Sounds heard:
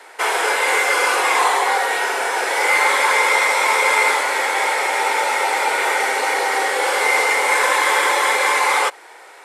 domestic sounds and home sounds